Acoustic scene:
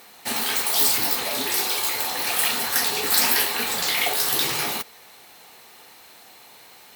restroom